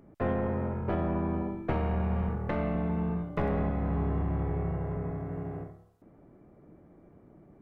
evil entrance chords (good)
Chromatic sequence of inverted minor chords played on a digital piano. Panto villain signifier.